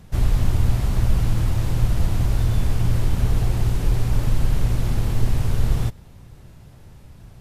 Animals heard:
Black-capped Chickadee